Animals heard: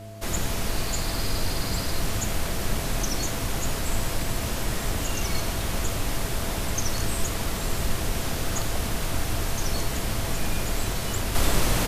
Hermit Thrush, Pine Warbler